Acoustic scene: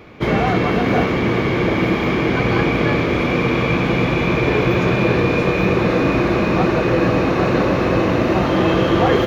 subway